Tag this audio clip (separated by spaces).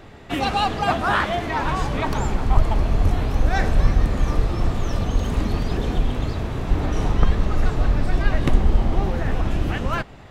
ball football soccer sport